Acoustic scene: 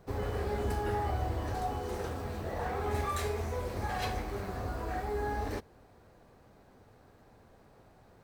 cafe